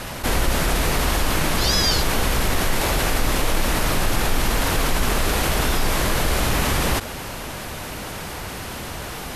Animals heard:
Hawaii Amakihi